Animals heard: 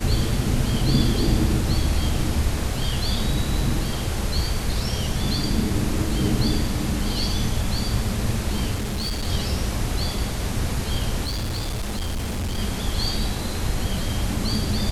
American Goldfinch, Eastern Wood-Pewee